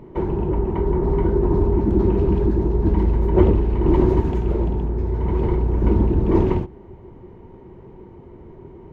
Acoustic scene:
bus